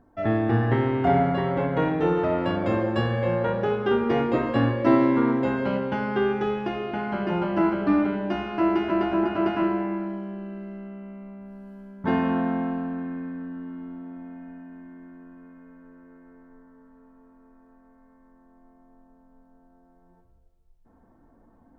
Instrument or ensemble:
solo piano